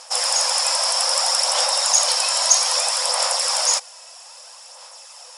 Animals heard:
Black-capped Chickadee